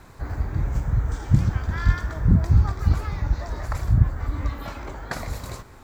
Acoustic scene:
park